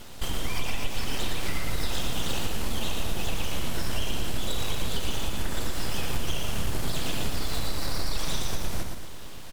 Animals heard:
Black-throated Blue Warbler, Red-eyed Vireo, Rose-breasted Grosbeak